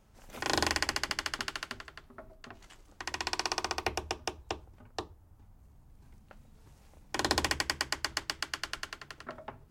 Barn Door creek
Barn Door Opening and Closing
creeks, barn, door